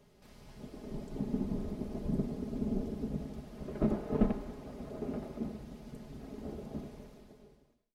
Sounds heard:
rain, water